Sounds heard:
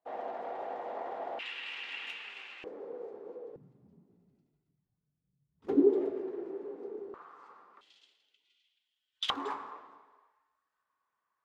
mechanisms